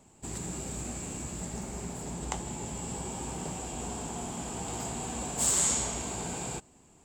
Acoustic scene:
subway